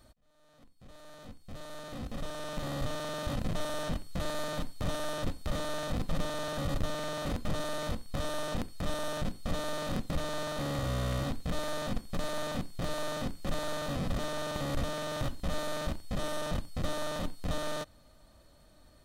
Blips and beeps made on an Alesis micron